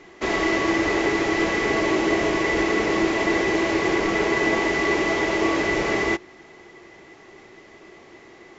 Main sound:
fan